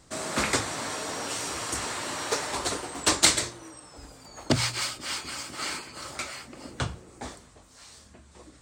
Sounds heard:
footsteps, vacuum cleaner